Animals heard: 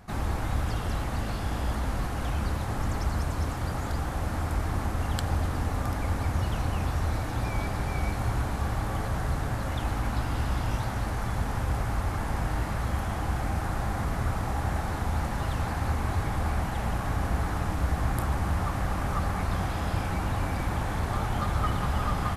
American Goldfinch, Baltimore Oriole, Canada Goose, Tufted Titmouse